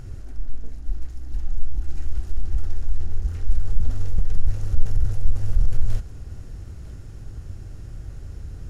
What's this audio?
Road Bike, Wheel, Spin, LFE, Hi Speed
The sound of a road bike wheel being cranked at high speed whilst clasped off the ground
Bike, LFE, Spin, Transport, Vehicle, Wheel